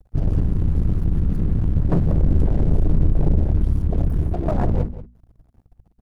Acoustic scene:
bus